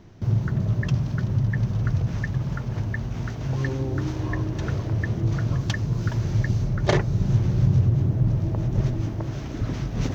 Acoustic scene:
car